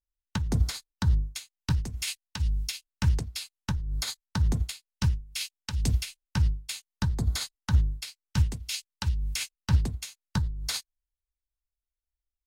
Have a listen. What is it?
Bobby 2 drums track
Drums track of Bobby 2 instrumental